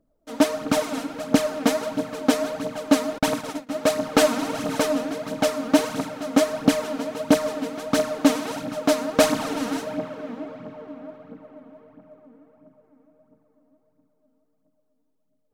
marching snare with reverb
drum, drumroll, hall, march, marching, military, roll, snare